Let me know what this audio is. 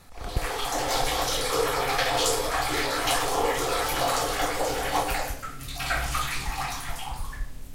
piss on the bath
This is the sound of someone making pee in a toilet of the Roc Boronat building of the UPF campus, at 13:50. This sound is continius and high frequency.
Recorded using Zoom H4, normalized and fade-in/fade-out added with Audacity.